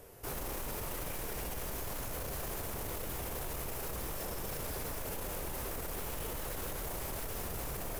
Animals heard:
Black-throated Green Warbler, Blackburnian Warbler, Hermit Thrush